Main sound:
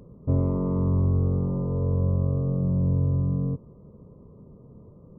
piano